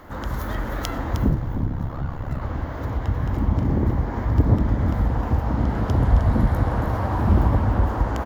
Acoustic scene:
street